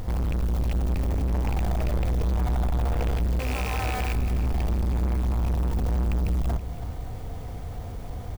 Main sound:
mosquito